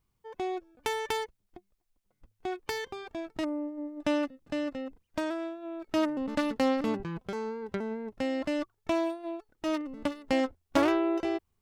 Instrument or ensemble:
acoustic guitar